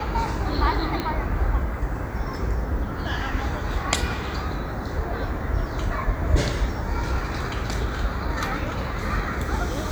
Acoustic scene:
park